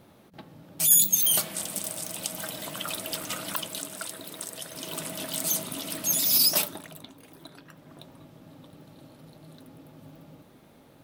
squeaky faucet on off
Squeaking knob as turning water on at kitchen sink
squeak, turning, knob, water, wash, running, kitchen, dishes, tap, off, drain, Squeaky, sink, faucet